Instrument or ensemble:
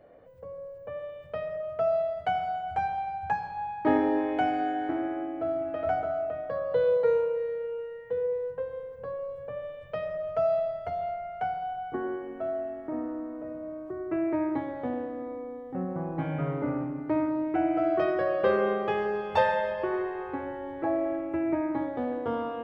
solo piano